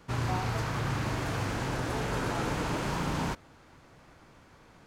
Thailand traffic medium busy cu town street